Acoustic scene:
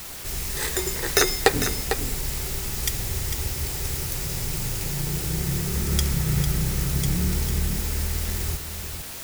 restaurant